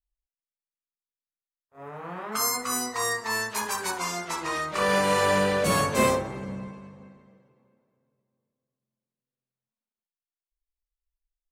Funny TV Moment
Just a brief blurb for comic moments in TV that I composed.
chromatic, tv, funny